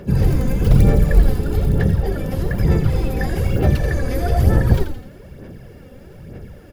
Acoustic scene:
car